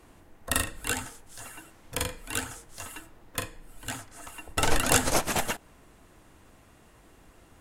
SoundScape GPSUK Shania,Esel,Brian 5W
galliard, soundscape